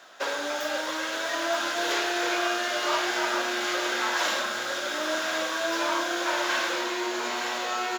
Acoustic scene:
cafe